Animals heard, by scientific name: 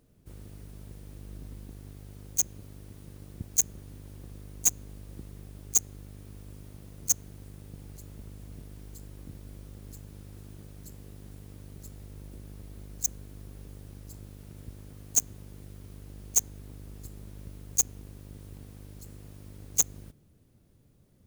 Eupholidoptera garganica